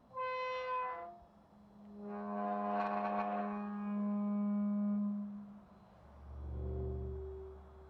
Heavy wrought-iron cemetery gate opening. Short sample of the groaning sound of the hinges as the gate is moved. Pitch rises and falls. Field recording which has been processed (trimmed and normalized).
creak, gate, groan, hinges, iron, metal, moan